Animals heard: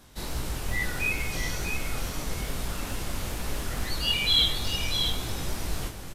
American Crow, Eastern Wood pewee, Pine Warbler, Wood Thrush